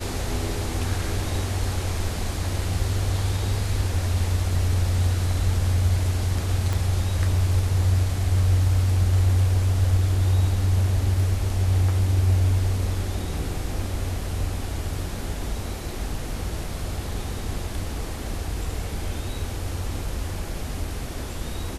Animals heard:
Eastern Wood-Pewee